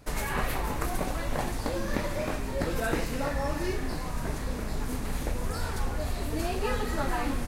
Atmo - Zoo - Besucher - Eberswalde - 201107
Atmosphere of visitors of a zoo. In the end you can hear a electric car passing.
atmosphere, visitor, zoo